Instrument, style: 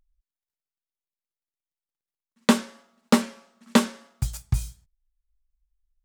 drum kit, funk